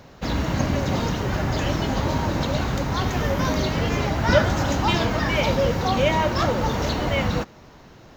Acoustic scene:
park